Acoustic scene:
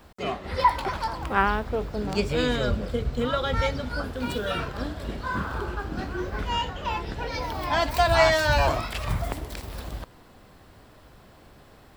park